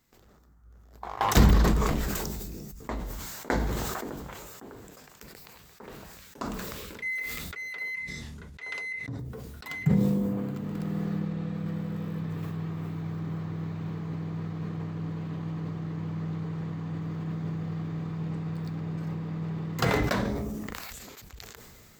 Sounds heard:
footsteps, microwave, wardrobe drawer open close